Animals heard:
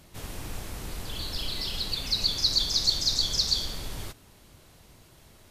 Mourning Warbler, Ovenbird